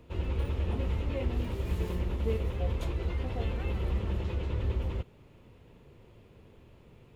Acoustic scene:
bus